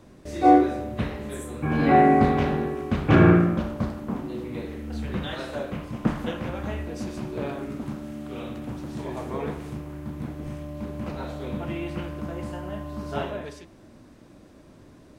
Rehersal Noise 1
The gaps between playing - voices and random sounds at writing sessions, May 2006. Recorded using Sony MZ0-R90 Portable Minidisc Recorder and Sony ECM-MS907 stereo mic.
rehersal, studio